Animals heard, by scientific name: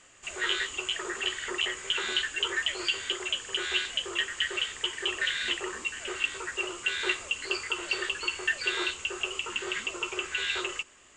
Boana bischoffi, Boana faber, Dendropsophus minutus, Leptodactylus latrans, Physalaemus cuvieri, Scinax perereca, Sphaenorhynchus surdus